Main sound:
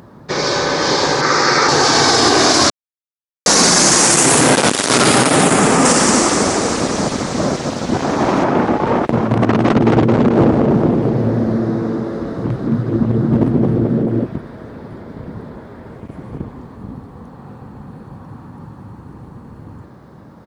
airplane